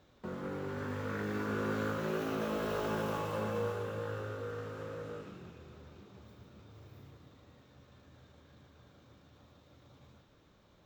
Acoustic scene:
residential area